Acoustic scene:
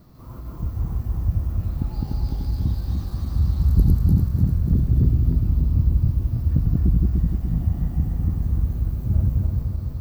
residential area